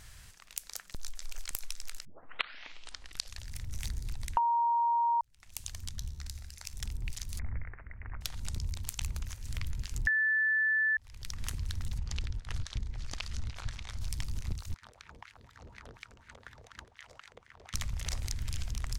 This is a combination of plastic crackling, paper ripping and crumbling, sticks cracking and twisting, matches lighting, and a gas stove. All of which are moderately EQed and mixed in ProTools, but nothing is heavily processed. What is left is the illusion of a building fire.